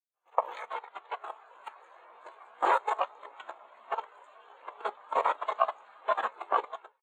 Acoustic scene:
street